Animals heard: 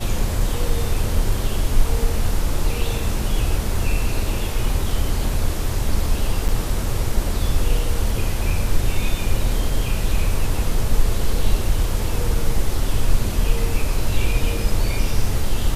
American Robin, Black-throated Green Warbler, Red-eyed Vireo